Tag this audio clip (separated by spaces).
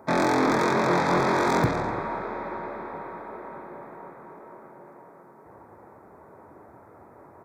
Creepy Suspense Horns Cinematic Bass Trombone Horror FX